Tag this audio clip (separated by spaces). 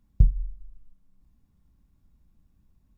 carton cardboard bassdrum subbass kickdrum